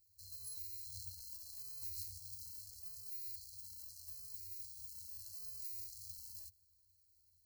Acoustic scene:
bus